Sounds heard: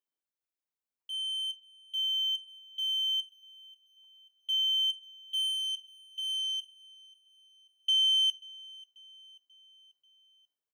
alarm